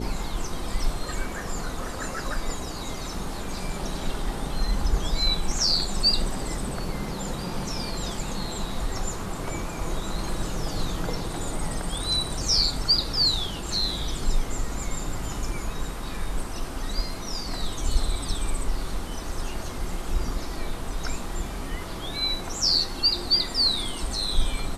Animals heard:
Rufous-collared Sparrow, Yellow-faced Grassquit